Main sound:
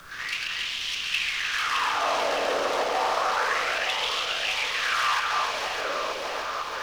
pump